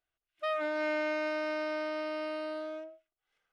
Sax Tenor - D#4 - bad-attack bad-richness bad-timbre
Part of the Good-sounds dataset of monophonic instrumental sounds.
instrument::sax_tenor
note::D#
octave::4
midi note::51
good-sounds-id::5215
Intentionally played as an example of bad-attack bad-richness bad-timbre
Dsharp4, sax, good-sounds, single-note, tenor, neumann-U87, multisample